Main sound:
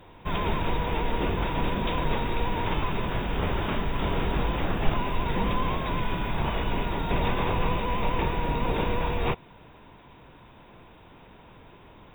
mosquito